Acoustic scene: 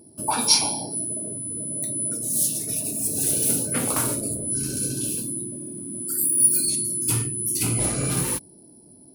elevator